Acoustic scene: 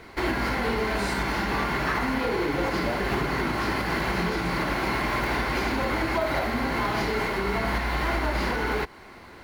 cafe